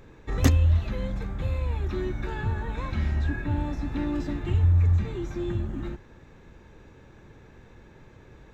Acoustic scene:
car